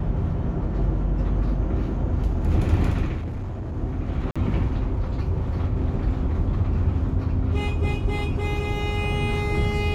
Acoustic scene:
bus